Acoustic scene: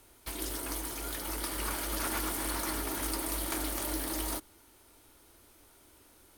kitchen